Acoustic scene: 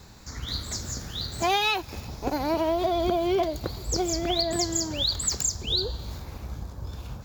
park